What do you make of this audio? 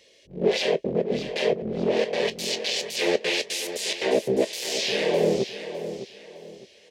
Reece bassline Mono